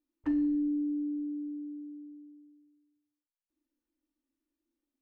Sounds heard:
keyboard (musical), musical instrument, music